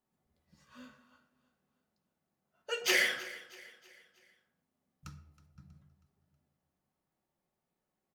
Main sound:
sneeze